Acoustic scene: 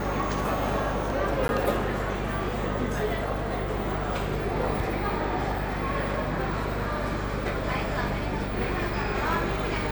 cafe